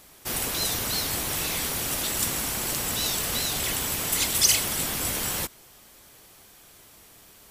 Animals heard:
Eastern Violet-backed Sunbird, White-browed Sparrow-Weaver